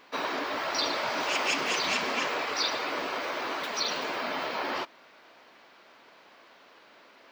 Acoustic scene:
park